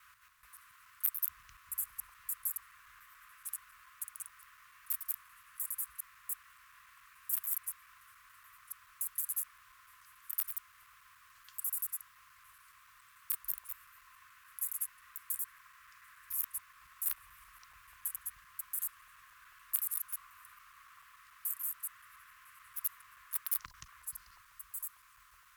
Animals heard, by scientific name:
Pholidoptera griseoaptera